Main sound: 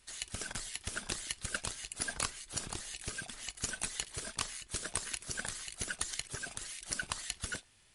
bicycle